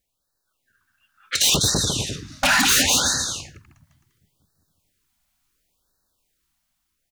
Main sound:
sneeze